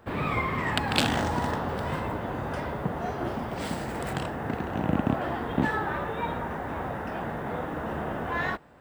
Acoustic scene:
residential area